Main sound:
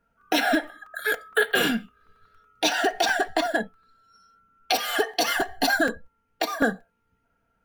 cough